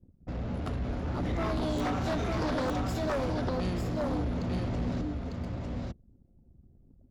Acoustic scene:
restaurant